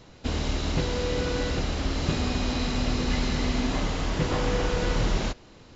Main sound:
slide rail